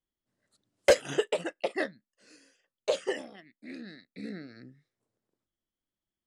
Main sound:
throat clearing